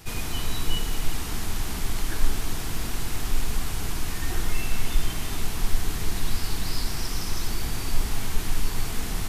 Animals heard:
Black-throated Green Warbler, Hermit Thrush, Northern Parula